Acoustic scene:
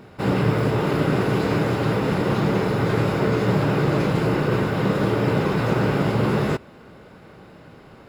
elevator